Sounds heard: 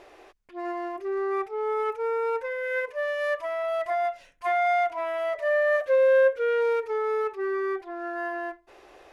wind instrument and woodwind instrument, musical instrument, music